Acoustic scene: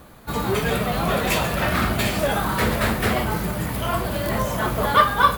crowded indoor